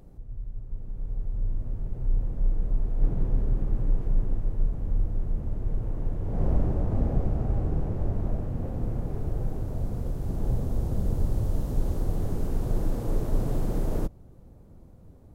Custom ambiance sound. Made in Audacity
cloudy, whispy, blow, space, eerie, aftermath, suspence, rainy, ghost, somber, town, ambiance, shuttle, wind